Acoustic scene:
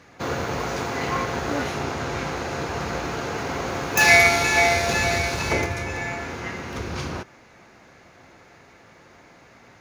subway